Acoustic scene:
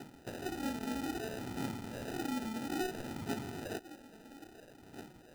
crowded indoor